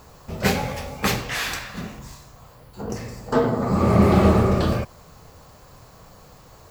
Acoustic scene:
elevator